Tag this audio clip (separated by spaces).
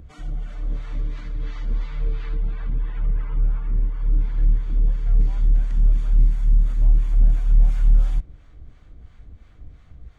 ambience eerie electronic intro processed scary soundscape